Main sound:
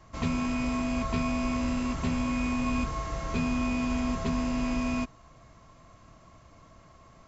slide rail